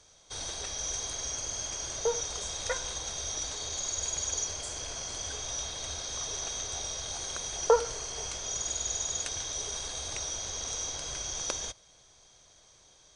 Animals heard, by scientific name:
Boana faber